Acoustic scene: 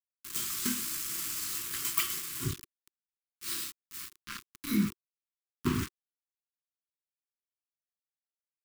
restroom